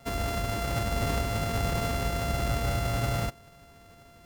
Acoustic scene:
street